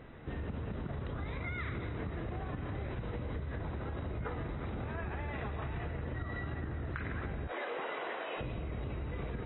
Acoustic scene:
park